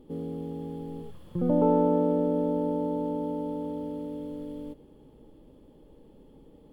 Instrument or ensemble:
electric guitar